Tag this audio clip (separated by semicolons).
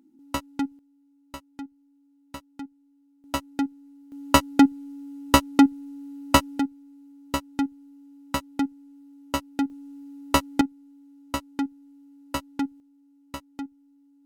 Modular; Mungo; Synth; W0